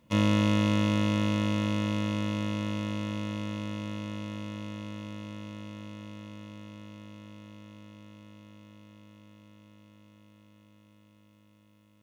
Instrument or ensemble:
clavisynth